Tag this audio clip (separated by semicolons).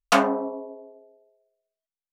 drum; multisample; velocity